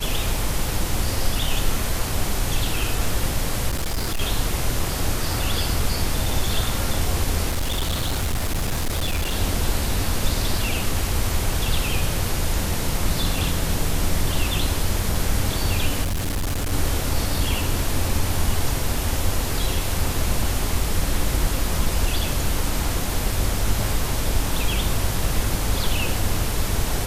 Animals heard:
Red-eyed Vireo, Song Sparrow